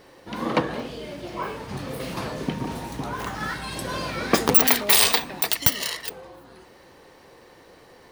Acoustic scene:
restaurant